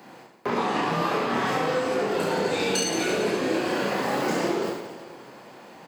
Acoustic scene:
restaurant